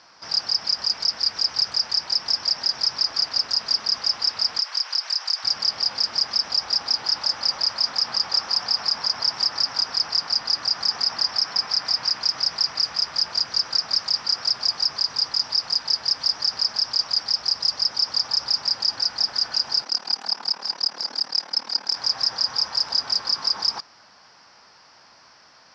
crickets car sounds
2x Rode-m5 in XY to Scarlett 2i2
Crickets and distant cars passing in urban ambience.
ambience, bugs, cars, chirp, chirping, cricket, crickets, field-recording, insects, nature, night, urban, XY-coincident